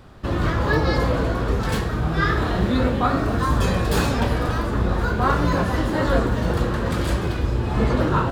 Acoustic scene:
cafe